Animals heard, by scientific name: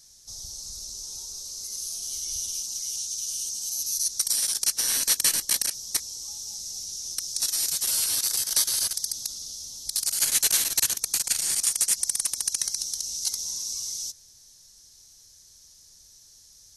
Magicicada cassini